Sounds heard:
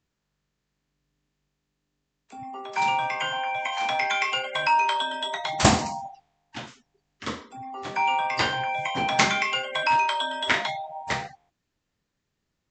door open close, footsteps, phone ringing